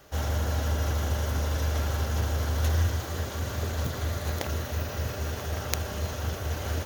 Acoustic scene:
residential area